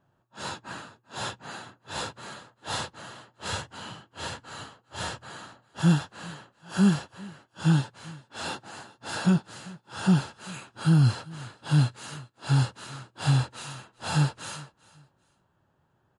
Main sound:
speech